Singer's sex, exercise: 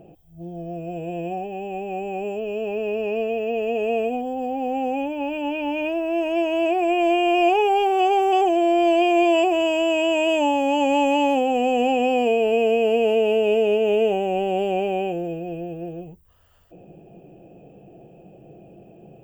male, scales